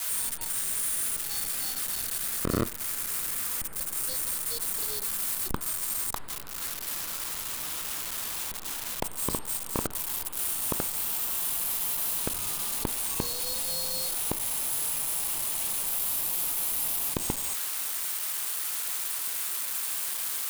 Sweeping radio bands. Made on an Alesis Micron and processed.
alesis, clicks, interference, micron, radio, static, synthesizer, white-noise